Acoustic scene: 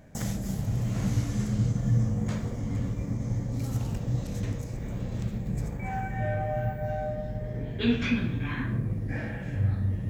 elevator